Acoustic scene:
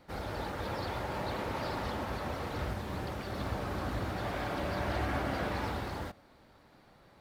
residential area